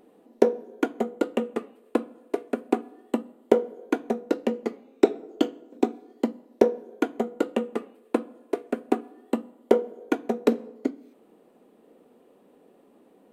bongo-loop 155bpm
percussion/bongo-loop in the tempo of 155bpm-------------------------------------------------------------------------------------------------------------------------------------------------------------------------------------------------------------------------------------------------------------------------------------------------------------------------------------------------------------------------------------------
bongo, perc, percs, percussion, percussion-loop, percussive, rhythm